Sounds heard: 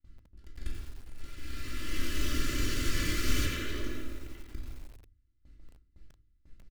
rattle